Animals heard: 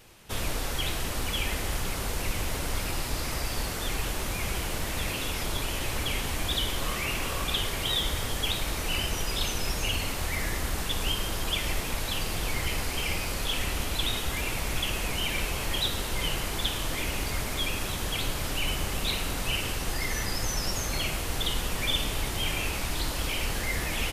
American Robin, Common Raven, Hermit Warbler